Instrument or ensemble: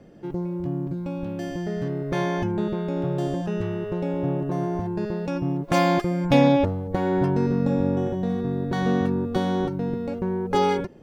acoustic guitar